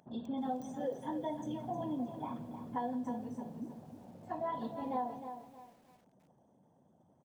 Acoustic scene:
bus